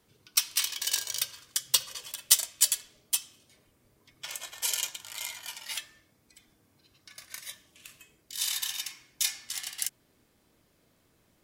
Scraping a Soda Can
Metallic noises of two torn pieces of aluminum scraping against each other. The pieces were from a can of soda, and torn by hand on purpose to have more jagged and unclean edges. Variations available.